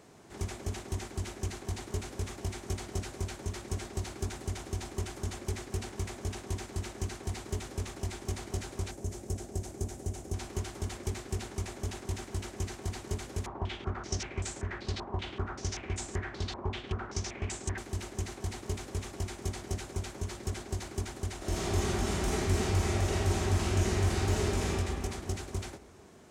chitty bang sound tickling loop
A processed sound from "erdie lanz bulldog tractor engine outside" with looping on the tickle
chitty, outside, ralent, tractor, bucle, starting, lanz, loop, acceleration, engine